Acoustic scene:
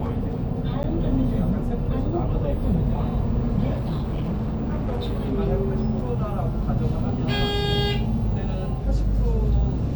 bus